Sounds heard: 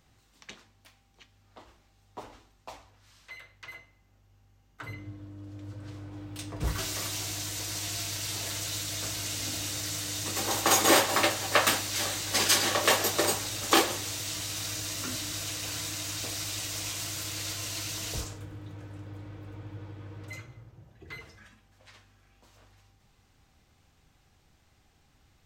cutlery dishes, footsteps, microwave, running water